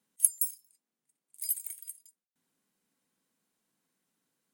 Keys Jingling 1 6
Rattle, Keys, Door, Sound, Lock, Jingling, Design, Real, Jingle, Recording, Foley, Key